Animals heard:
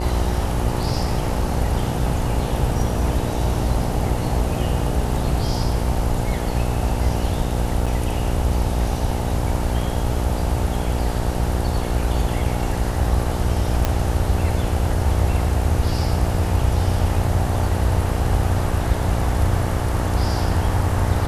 American Woodcock, Gray Catbird